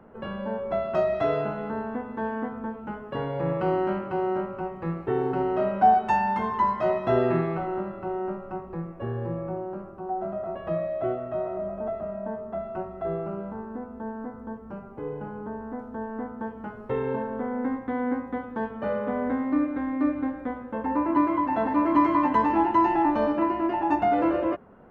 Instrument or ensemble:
solo piano